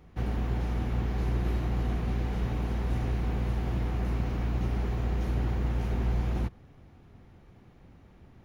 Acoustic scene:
subway station